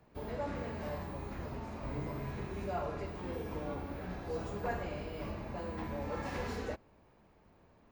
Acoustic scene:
cafe